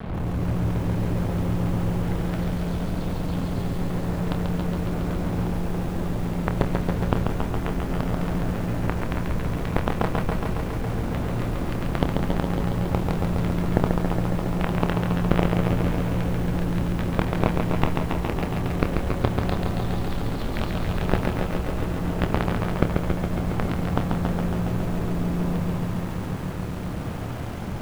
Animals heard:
Ovenbird